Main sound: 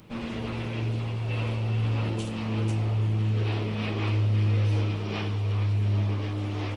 airplane